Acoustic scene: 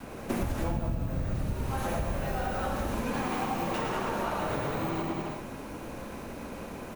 cafe